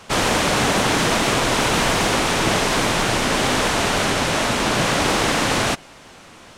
water waterfall large heavy int gushing water treatment plant1
gushing, heavy, int, large, plant, treatment, water, waterfall